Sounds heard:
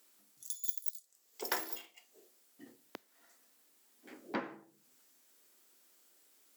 keychain, wardrobe drawer open close